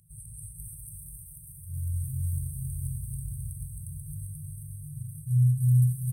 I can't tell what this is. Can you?
Jungle relax
I made the score in Maestro.
Spitfire LAB
SFX conversion Edited: Adobe + FXs + Mastered